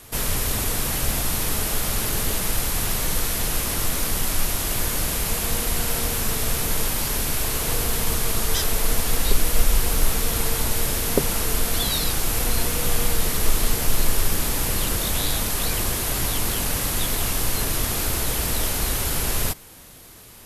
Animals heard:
Eurasian Skylark, Hawaii Amakihi